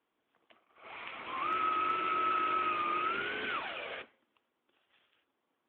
Akkuschrauber Screwdriver at work